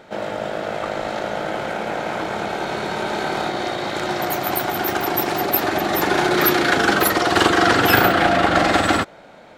Auto Rickshaw - Approach, Stop
Bajaj Auto Rickshaw, Recorded on Tascam DR-100mk2, recorded by FVC students as a part of NID Sound Design workshop.
Tuk, India, Auto, Ric, Rick, Autorickshaw, Richshaw